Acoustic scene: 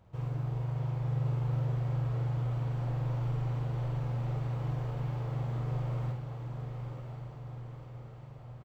elevator